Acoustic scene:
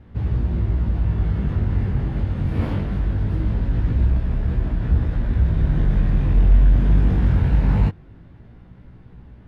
street